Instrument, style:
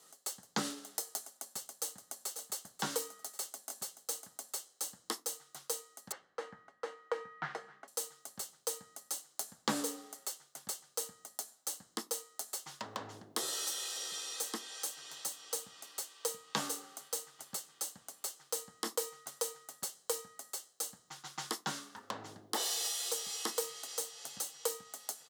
drum kit, afrocuban